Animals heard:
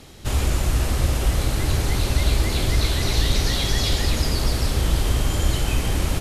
Ovenbird